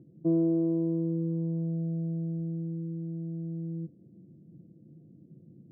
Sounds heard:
acoustic guitar, guitar, plucked string instrument, musical instrument, music